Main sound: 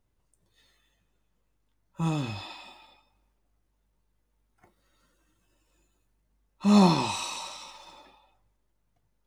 sigh